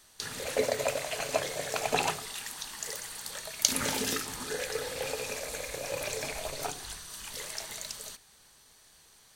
Washing Face in Bathroom Sink Stereo
This is the sound of pre bed-time facewashing. The water was aimed down the plug-hole and you can hear this when the person moves their hands out of the stream. This is a stereo recording.
washing-face, field-recording, bathroom-sink, water